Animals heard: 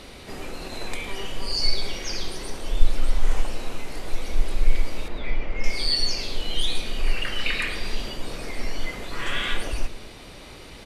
Apapane, Hawaii Creeper, Omao, Yellow-fronted Canary